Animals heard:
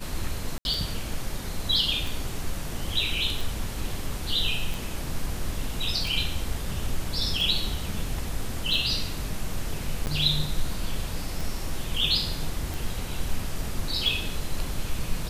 Black-throated Blue Warbler, Red-eyed Vireo